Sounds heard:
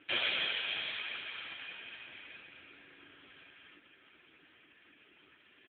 crash cymbal, cymbal, percussion, musical instrument, music